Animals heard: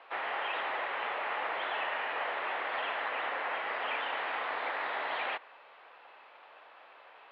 Ovenbird, Red-eyed Vireo